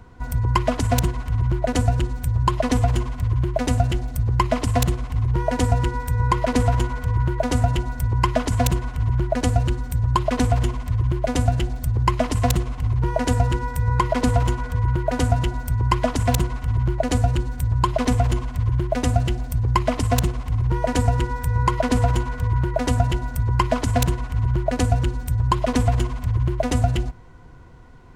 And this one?
Minimal Lift B (125 bpm)
build, lift, minimal-techno, tech-house, techno